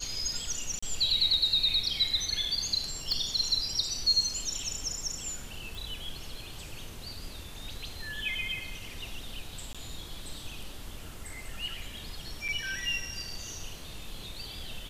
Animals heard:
Black-throated Green Warbler, Eastern Wood pewee, Red-eyed Vireo, Swainson's Thrush, Veery, Winter Wren, Wood Thrush